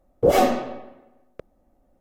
Some random FX Sounds // Dopefer A100 Modular System
a100, dopefer, fx, modular